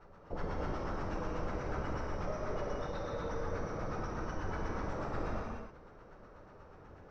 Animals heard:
Black-billed Thrush, Bluish-fronted Jacamar, Piratic Flycatcher, Plumbeous Pigeon, Thrush-like Wren, White-winged Becard